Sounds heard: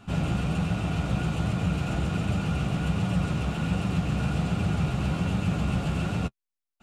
accelerating and revving and vroom, engine